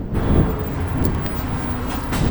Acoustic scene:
bus